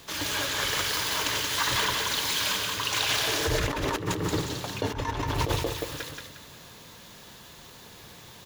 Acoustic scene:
kitchen